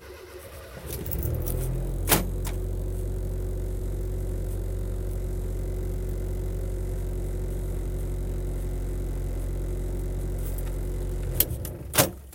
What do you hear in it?
encender carro prender
carro, encender, prender